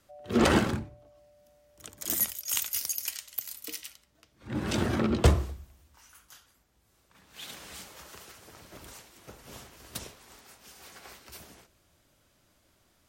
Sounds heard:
bell ringing, keychain, wardrobe drawer open close